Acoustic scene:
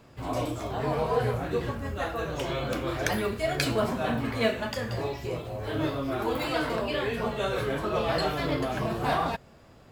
crowded indoor